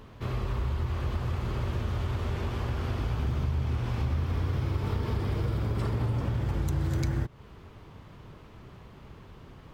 A freight train rolling past at a fairly high speed, with dinging warning bells from the RR crossing.